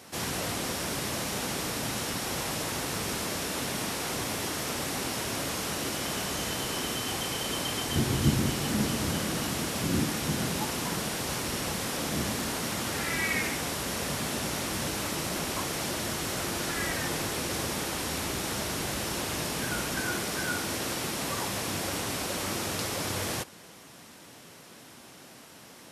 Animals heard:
Long-tailed Manakin